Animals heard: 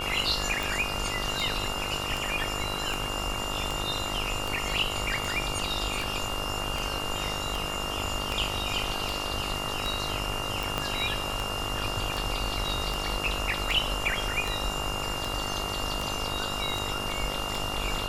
Common Bulbul